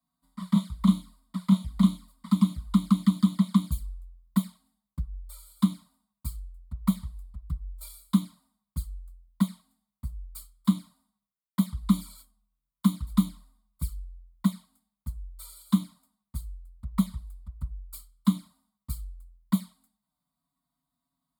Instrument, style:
drum kit, funk